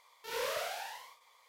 ////////// Made using Audacity (only) :
Generate 1 whistle form
Saw 440Hz to 1320
Linear interpolation
Applied GVerb
Roomsize = 75,75 / Reverb time = 7,575 / Damping = 0,5 / Input Bandwidth = 0,75 / Dry signal level (dB) = -70,0 / Early reflection level (dB) = 0,0 / Tail level (dB) = -17,5
Normalized the track to -0,10 dB
Applied long fade out
////// Typologie : Continue variée (V)
////// Morphologie :
Masse : son seul nodal (gradation)
Timbre : Acide, montant en puissance, aggressif
Grain : Rugueux
Allure : Pas de vibrato
Attaque : violente et soudaine, tempérée par le fondu en fin
Profil mélodique : variation serpentine (sifflement)
Profil de masse / calibre : sons égalisés